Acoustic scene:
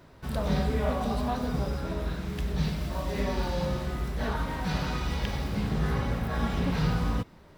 restaurant